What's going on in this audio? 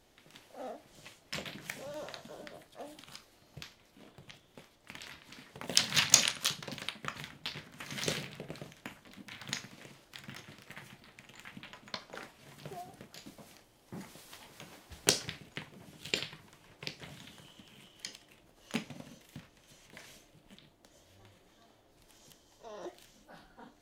Toy-Wooden-Blocks Child
Wooden-Toy-Blocks, sfx, Child